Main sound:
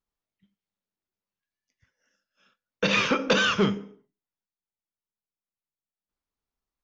cough